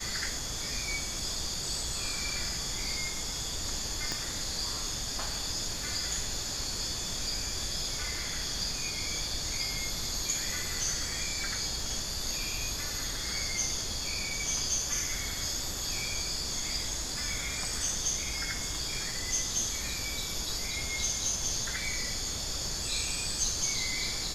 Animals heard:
Amazonian Pygmy-Owl, Hauxwell's Thrush, unidentified bird